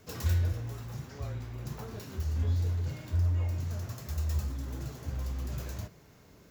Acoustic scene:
cafe